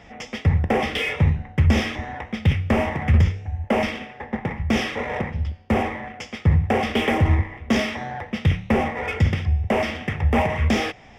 Straight drumbeat at 120 bpm programmed with Addictive drums, trashed with iZotopes Trash, processed with a combdelay in Reaktor 5 and a flanger in Logic 8.
120, bpm, comb, delay, distorted, drumloop, drumloops, fat, flange, flanger, processed, trash